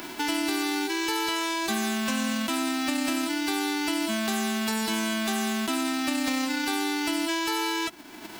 Pixel Piano Adventure Melody Loop Version 2
version 2, slighty different, but same ritme. Useful for 2d pixel game adventures or shops in city areas
Thank you for the effort.